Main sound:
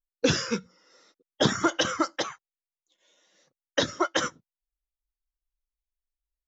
cough